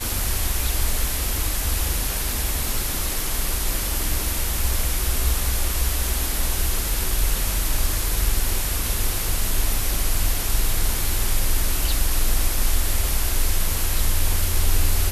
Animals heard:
House Finch